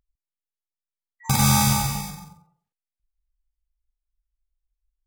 Glitchy alarm I made using white noise and Reaper